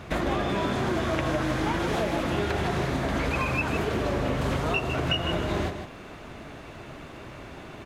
pochód 3 króli poznań 060118 001
06.01.2018: before the Three Kings procession in the center of Poznan (Poland). It's annual tradition. The procession goes from Freedom Square throug Paderewskiego street to Old Town Square. Noise of passing by people, whistle of policeman, noise of traffic. No processing. Recorder Marantz PMD661MKII + shure vp88.
street, field-recording, city, Poland, noise, Poznan, cars, procession, crowd, traffic, whistle